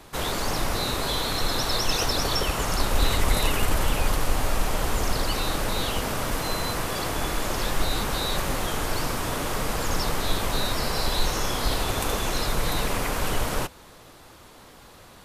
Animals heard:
Dusky Flycatcher, MacGillivray's Warbler, Mountain Chickadee, Western Tanager